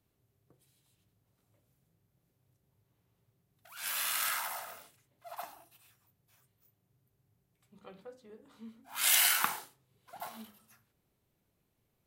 bouteille savons vide
An empty soap bottle pressed.
Organic sound + clic
Recorded with a Zoom H2N
air, bottle, clic, empty-bottle, organic, soap, squish